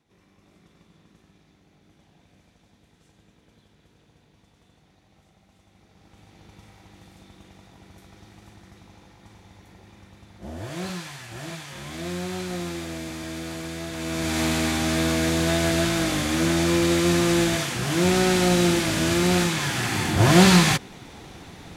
Strimmers And Chainsaw 2
A stereo field-recording of some strimmers and a chainsaw clearing a plot of land of brushwood and small trees. Rode NT-4 > FEL battery pre-amp > Zoom H2 line in.
chainsaw, field-recording, machinery, stereo, strimmer, trees, wood, xy